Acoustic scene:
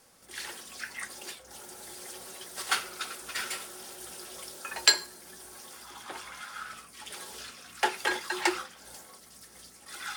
kitchen